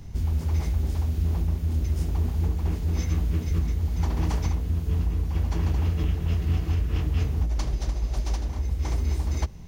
Sound from inside a mountain chair lift. There's some cow bell too.